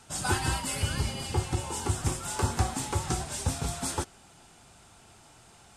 Mauritius Beach Party #2
Children, Field-recording